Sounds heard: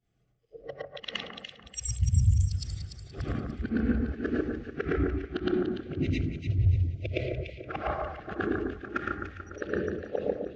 door open close, footsteps, keychain